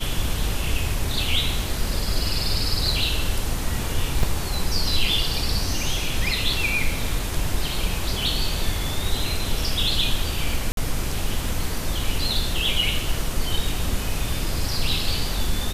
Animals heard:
Black-throated Blue Warbler, Eastern Wood pewee, Pine Warbler, Red-eyed Vireo, Rose-breasted Grosbeak, Wood Thrush